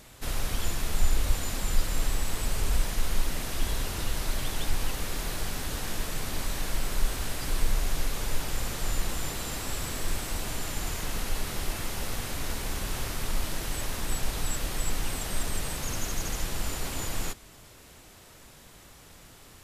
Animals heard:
Cassin's Finch, Golden-crowned Kinglet, Hammond's Flycatcher, Red-breasted Nuthatch, Western Tanager